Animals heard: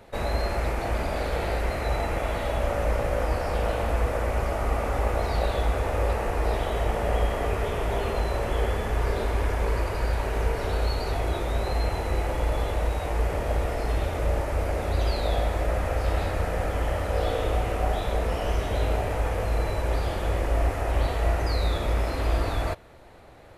Black-capped Chickadee, Eastern Wood-Pewee, Red-eyed Vireo, Red-winged Blackbird, Scarlet Tanager